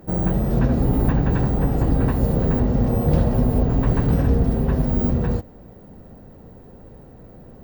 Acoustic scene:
bus